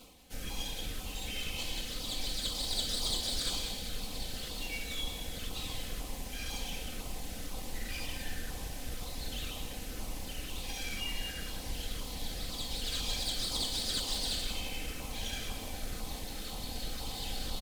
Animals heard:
Blue Jay, Ovenbird, Red-eyed Vireo, Wood Thrush, Yellow-bellied Sapsucker